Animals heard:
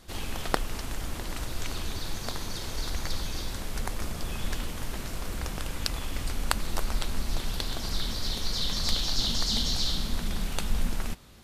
Ovenbird, Red-eyed Vireo